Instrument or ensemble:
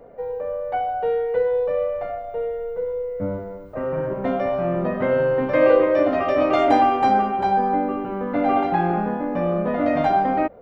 solo piano